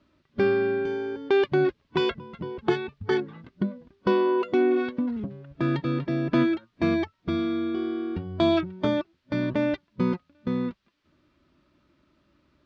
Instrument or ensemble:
acoustic guitar